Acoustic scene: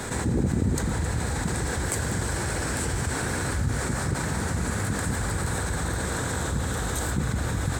street